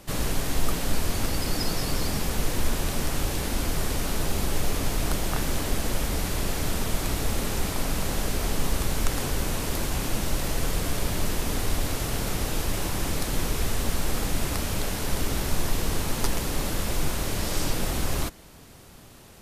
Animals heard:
Yellow-rumped Warbler